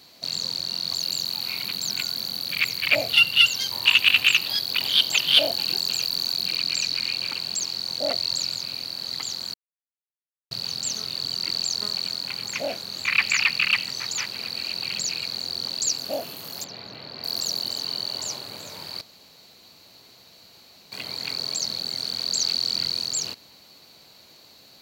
20100606.marsh.ambiance.01
marsh ambiance with crickets, buzzing insects, and various bird calls (mostly Great Reed Warbler, but also Little Grebe and Fan-tailed Warbler, as well as House Sparrow and Flamingo at some distance). Recorded with Sennheiser MKH60 + MKH30 into Shure FP24 and Olympus LS10 recorder. Donana National Park, S Spain
duck, nature